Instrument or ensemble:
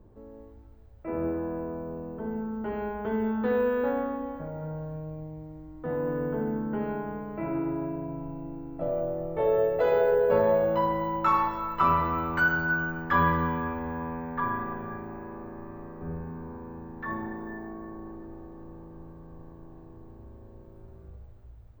solo piano